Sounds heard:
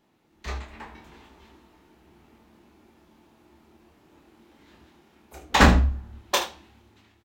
door open close, light switch